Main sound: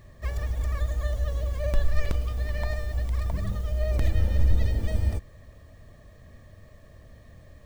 mosquito